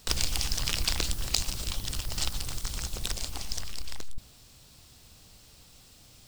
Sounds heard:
crumpling and crinkling